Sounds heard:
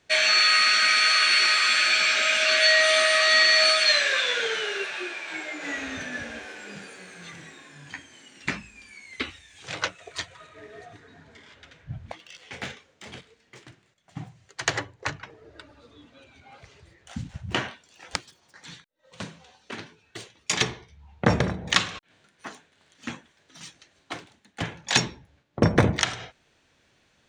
door open close, footsteps, vacuum cleaner, window open close